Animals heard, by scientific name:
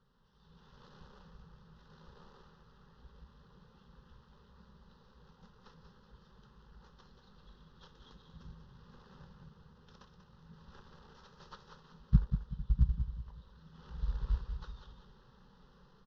Pteronemobius heydenii